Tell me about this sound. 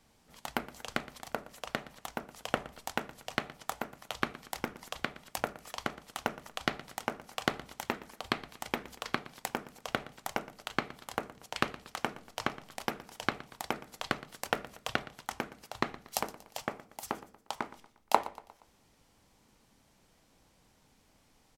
ceramic 09c highheels run
Running on ceramic tiles: high heels. Recorded with a ZOOM H2 in a bathroom of a house, normalized with Audacity.
footstep, footsteps, steps